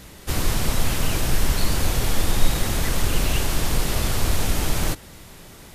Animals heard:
Eastern Wood pewee, Red-eyed Vireo